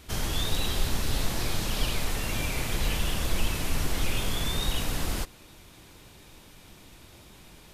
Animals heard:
Eastern Wood pewee, Red-eyed Vireo, Wood Thrush